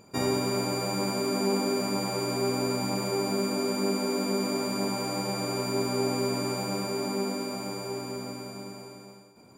PPG Digital Organ Leadpad G#2
This sample is part of the "PPG
MULTISAMPLE 002 Digital Organ Leadpad" sample pack. It is an
experimental sound consiting of several layers, suitable for
experimental music. The first layer is at the start of the sound and is
a short harsh sound burst. This layer is followed by two other slowly
decaying panned layers, one low & the other higher in frequency. In
the sample pack there are 16 samples evenly spread across 5 octaves (C1
till C6). The note in the sample name (C, E or G#) does not indicate
the pitch of the sound but the key on my keyboard. The sound was
created on the PPG VSTi. After that normalising and fades where applied within Cubase SX.
ppg, digital, experimental